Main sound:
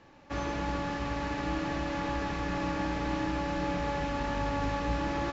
fan